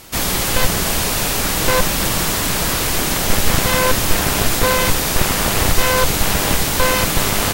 The noisy soundcard on my laptop at it's worst.